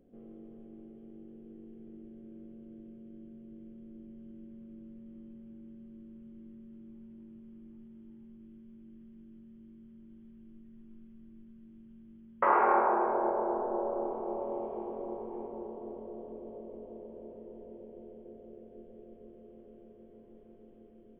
I've Always been fasscinated of vibrations, from Earth quakes to tiny rubber rings. I have been studying latex vibrating. I found a reort on latex as long ago as to a German University Year 1895! You'll get examples later. The beautifl singing steel bar was for book shelves. All my sources are from Daily things we all have around. By striking it on varying positions you got small Changes despte it was one and the same body.
construction, part, steel, vibrations